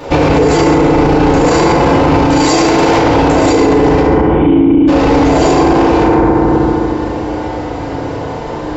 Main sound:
slide rail